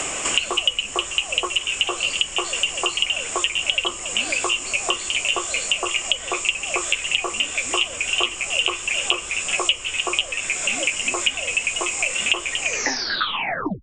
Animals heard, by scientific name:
Boana faber, Dendropsophus minutus, Leptodactylus latrans, Physalaemus cuvieri, Sphaenorhynchus surdus